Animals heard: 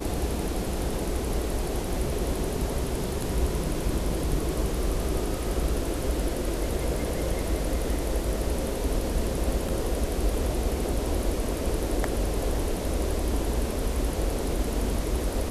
White-breasted Nuthatch